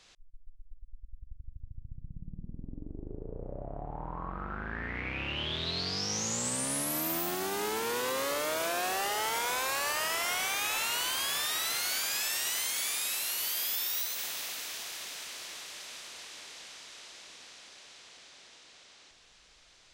Riser Pitched 04b
Riser made with Massive in Reaper. Eight bars long.
dance, edm, percussion, synth, techno, trance